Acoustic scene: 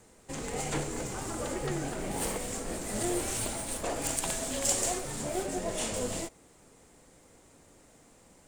crowded indoor